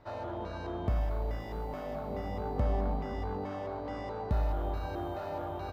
Newtime - electronic music track .
ambience, ambient, atmosphere, bass, beat, dance, effect, electro, electronic, loop, loopmusic, music, noise, processed, rhythmic, sound, synth, track, trip-hop, voice